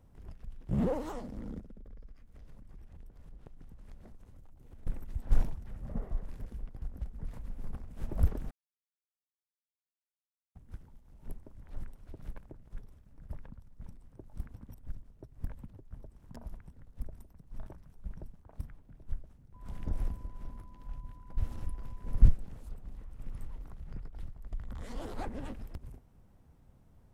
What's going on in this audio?
I just get a strange and stupid idea. I put a Zoom H1 into a bag and walk around. Not sure if this is useful but here it is.